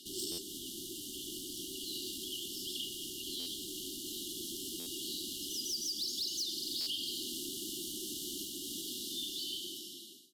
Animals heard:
Chestnut-sided Warbler, Pine Warbler, Red-eyed Vireo, Veery, Wood Thrush